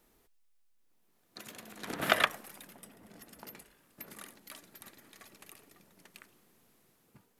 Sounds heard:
bicycle, vehicle